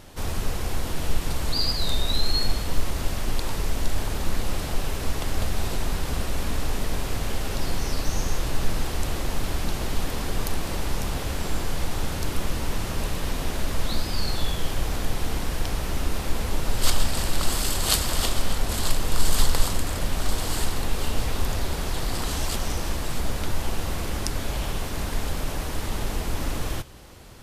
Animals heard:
Black-throated Blue Warbler, Eastern Wood pewee